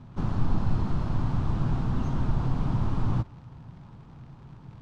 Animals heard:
Red Squirrel, Yellow-rumped Warbler